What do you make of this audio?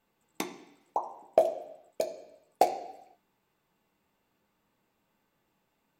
Popping noises
Various human made popping sounds.